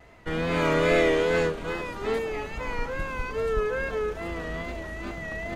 An Italian street performer playing the accordion. Various street noise in the background.